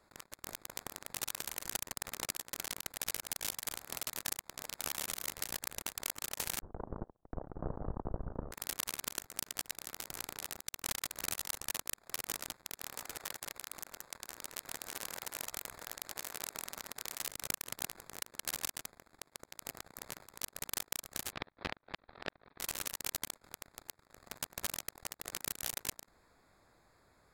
Electrified granules v1
Synthesized granular noise